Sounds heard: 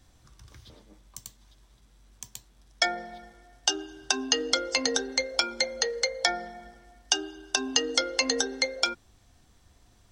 keyboard typing, phone ringing